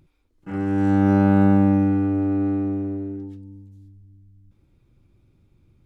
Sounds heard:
bowed string instrument, musical instrument, music